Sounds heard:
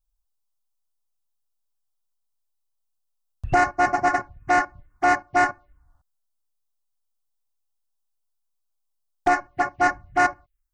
vehicle horn and car horn and honking, car, motor vehicle (road), vehicle, alarm